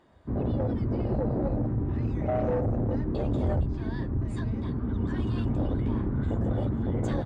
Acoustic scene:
car